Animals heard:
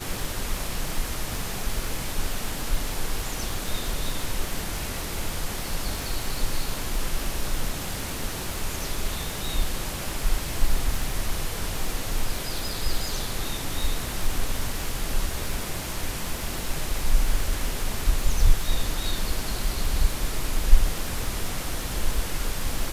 Mountain Chickadee, Yellow-rumped Warbler